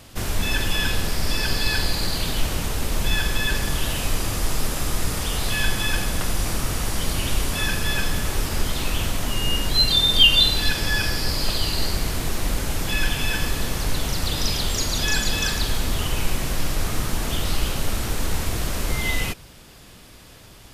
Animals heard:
Blue Jay, Hermit Thrush, Ovenbird, Pine Warbler, Red Squirrel, Red-eyed Vireo